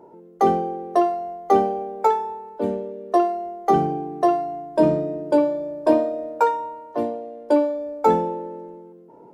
SFX for the game "In search of the fallen star". This is the song that plays in the farm section.
ambience, atmosphere, midi, music, relaxing